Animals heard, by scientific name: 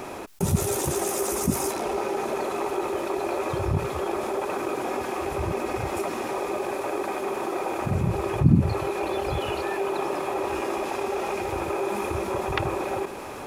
Chorthippus bornhalmi